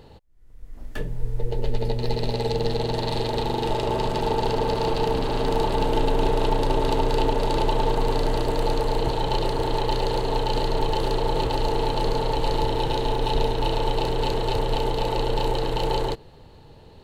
Bathroom Extractor Fan, A
Raw audio of a bathroom extractor fan at a hotel room at Disney's "All Star Music". The fan turns on alongside the light, so the faint flickering of the light turning on can also be heard. The recorder was about 50cm away from the fan.
An example of how you might credit is by putting this in the description/credits:
The sound was recorded using a "H1 Zoom recorder" on 10th August 2017.
fan, toilet